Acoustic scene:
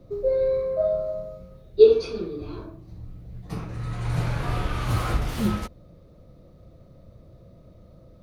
elevator